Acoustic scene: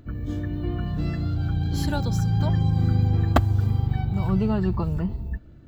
car